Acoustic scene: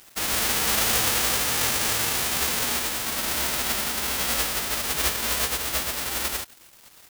street